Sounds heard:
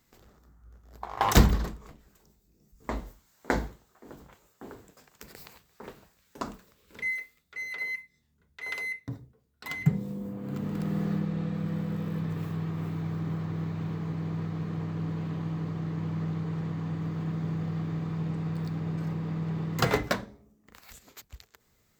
footsteps, microwave, wardrobe drawer open close